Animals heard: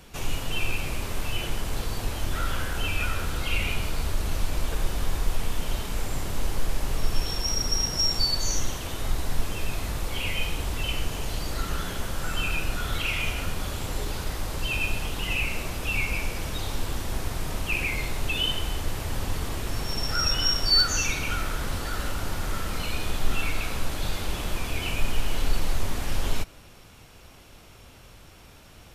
American Crow, American Robin, Black-throated Green Warbler, Eastern Wood pewee, Red-eyed Vireo